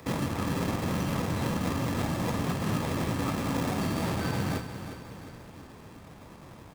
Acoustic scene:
bus